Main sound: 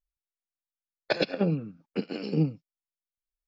throat clearing